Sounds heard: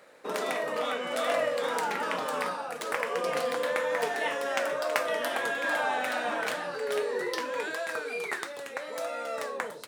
cheering, human group actions